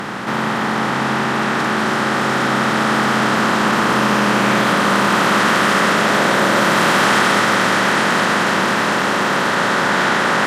Road Noise 1
Busy motorway in city
Busy-highway, Cars, Drive, Highway, Motorway, Passing, Road, Transportation